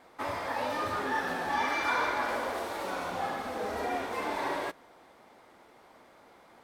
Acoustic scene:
crowded indoor